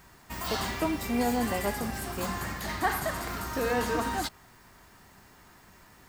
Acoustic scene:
restaurant